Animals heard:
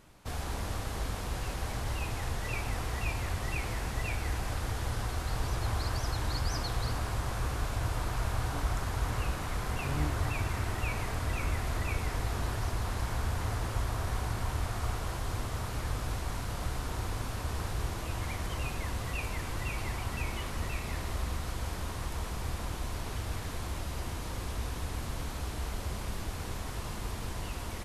Common Yellowthroat, Northern Cardinal